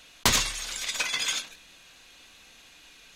Glass Smash 4
A sound very close to those ones you'd hear in films, recorded from smashing glass inside a glass bin (to reduce volume of the glass in the bin) with an axe. Very close to a vase smash (though the actual article was glass litre bottles.